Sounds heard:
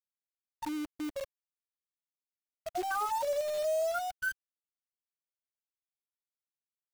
speech, human voice